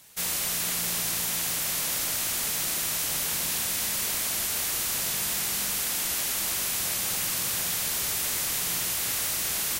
This Old Footage Of Siren Horn Alert From Czech Republic In May 2006!
This May Be A Alert Or Horn That’s Because This An Old Audio I Recorded With My Old Camera I Buy In January 2005! This May Be A Horn Alerts In Random Cities And Towns Wile I Record This In Railways And Signals!
2007, Disk, Old-Camera, Horn, Sound, Czech, Old, Republic